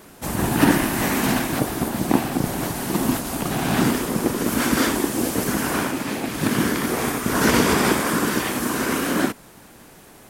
Snowboard Slide Loop Mono 02
Snowboard - Loop.
Other Snowboard loops:
Gear: Tascam DR-05.
field-recording, glide, gliding, ice, loop, slide, sliding, snow, snowboard, winter, winter-sport